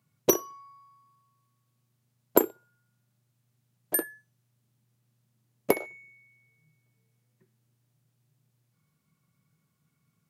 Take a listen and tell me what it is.
Raw take of unedited hits of a toy plastic piano recorded with a clip on condenser and an overhead B1 at various pan pot positions on the mixer.
piano, instrument, toy, multisample